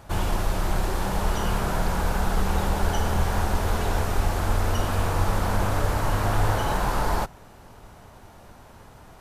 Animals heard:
Rose-breasted Grosbeak